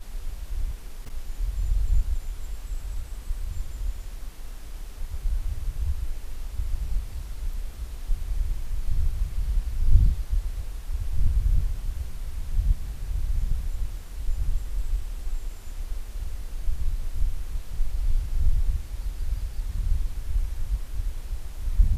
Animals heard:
Golden-crowned Kinglet, Yellow-rumped Warbler